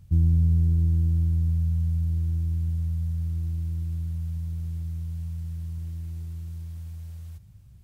Tape Bass 8
Lo-fi tape samples at your disposal.